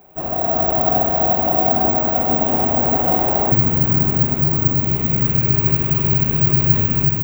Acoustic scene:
subway